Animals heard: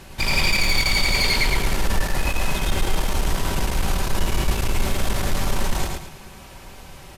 American Robin, Hermit Thrush